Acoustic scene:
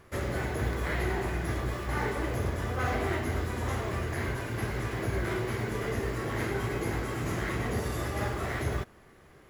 crowded indoor